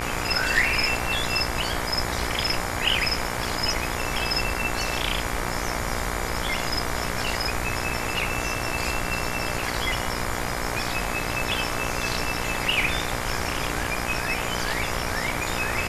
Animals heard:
Sulphur-breasted Bushshrike